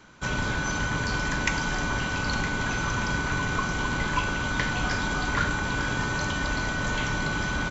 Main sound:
pump